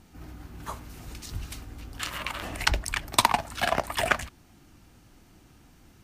crunch - treat dropped and dog munches
The dog makes a distinct crunching, munching noise when eating his treats.
crunch, munch, eating, chewing, dog, chomp